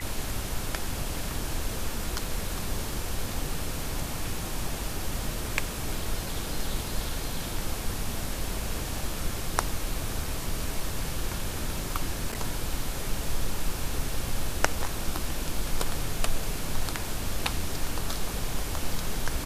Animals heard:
Ovenbird